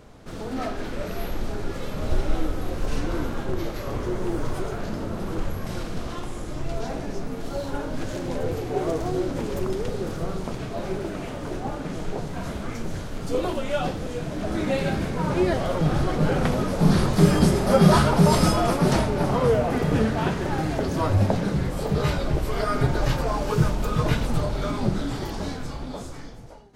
Recorded walking over the Nieuwendijk shoppingstreet in Amsterdam, Holland. You can hear people talking and music as I walk along the shops.
crowd, amsterdam, music, field-recording, shopping-area, exterior